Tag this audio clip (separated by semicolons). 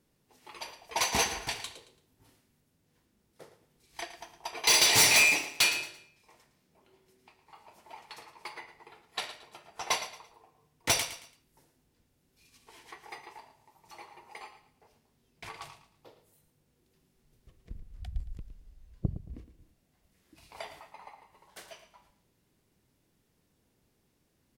Field-recording; rattle; tea